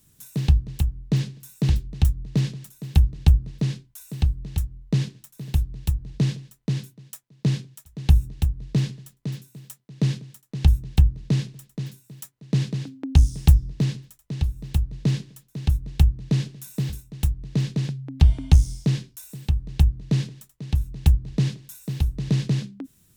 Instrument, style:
drum kit, rock